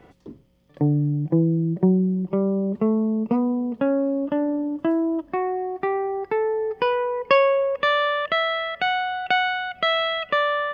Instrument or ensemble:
electric guitar